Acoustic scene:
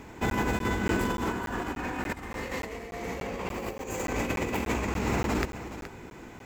subway station